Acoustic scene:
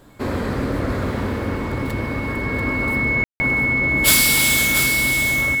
residential area